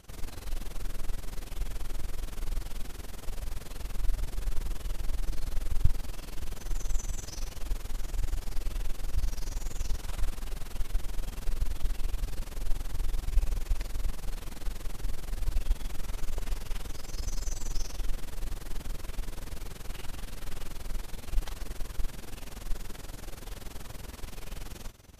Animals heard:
American Redstart